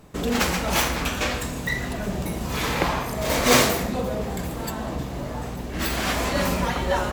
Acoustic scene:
restaurant